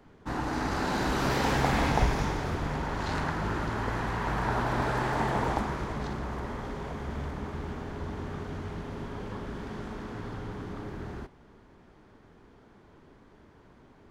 Berlin Urban Sounds - Tram and Cars
Standing at S Bhf Greifswalder Str while waiting for the Tram.
Recorded with a Zoom H2.